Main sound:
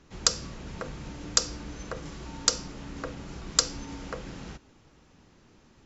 valve